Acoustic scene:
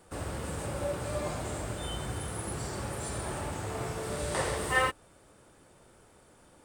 subway station